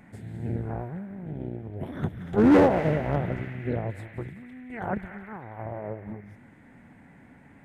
I decided to make monster-like noises into my cheap mic, and something odd came out. I will never be able to reproduce this sound vocally again.
growl, monster, lo-fi, echo